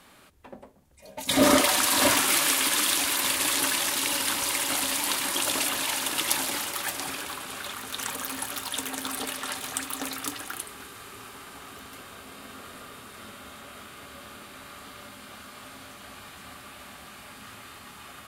FX Bathroom Toilet WaterFlushing
Toilet, Water flushing.
flushing, water, toilet, bathroom